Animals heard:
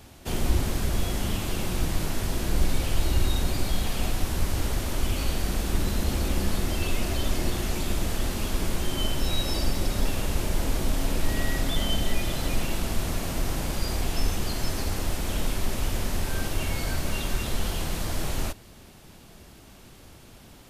Eastern Wood pewee, Hermit Thrush, Ovenbird, Red-eyed Vireo